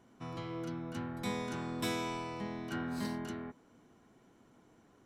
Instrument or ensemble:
acoustic guitar